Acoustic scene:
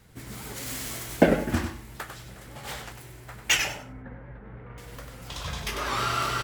cafe